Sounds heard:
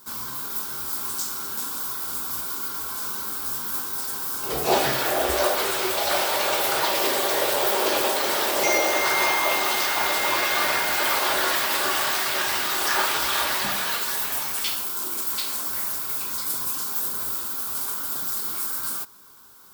phone ringing, running water, toilet flushing